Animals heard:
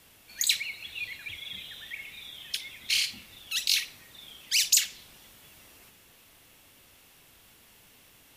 White-browed Robin-Chat